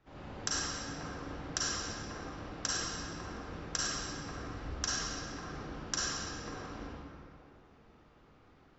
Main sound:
valve